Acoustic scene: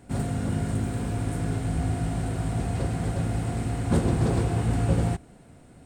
subway